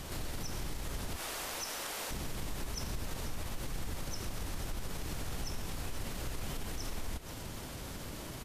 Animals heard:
Unknown